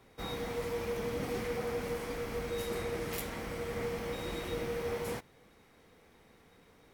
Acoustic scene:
subway station